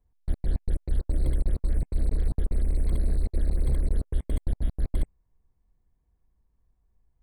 alien broadcast noise